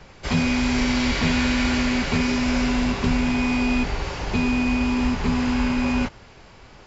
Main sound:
slide rail